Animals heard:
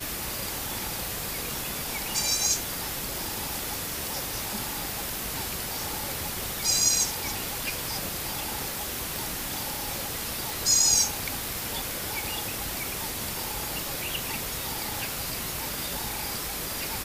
Gray-backed Camaroptera, Ring-necked Dove